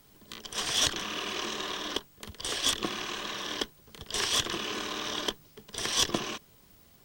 telephone 70s circle dial dialing recorded using a Sennheiser wireless dynamic EW135G2 microphone through a Yamaha DM1000 digital console with Cubase software